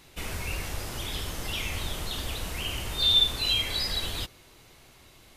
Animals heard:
Black-headed Grosbeak, Hermit Thrush, Hermit Warbler